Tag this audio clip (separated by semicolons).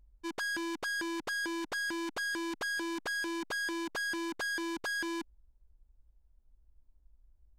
alarm; danger; fictional; indication; indicator; science-fiction; scifi; synthesized; synthesizer; target; targeted; warning